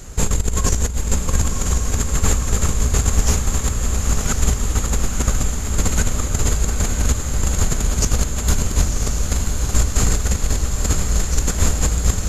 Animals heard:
Hoffmann's Woodpecker, Rufous-capped Warbler